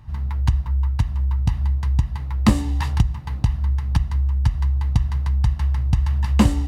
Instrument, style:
drum kit, jazz